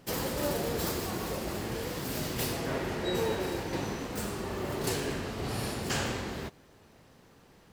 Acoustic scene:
crowded indoor